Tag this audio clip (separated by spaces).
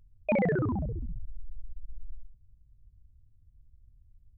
death game pixel